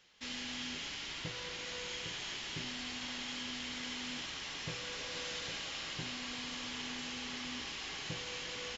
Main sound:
slide rail